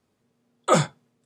A short grunt of pain.
exhale, scream, exclamation, pain, hit, grunt, yell